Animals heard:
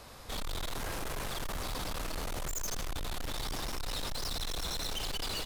Mountain Chickadee, Yellow-rumped Warbler